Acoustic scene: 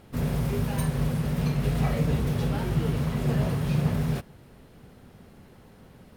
restaurant